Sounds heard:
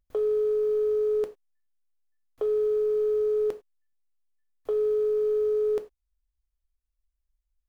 telephone, alarm